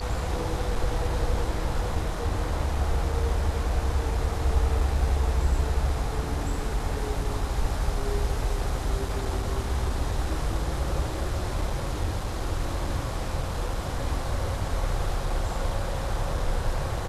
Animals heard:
unidentified bird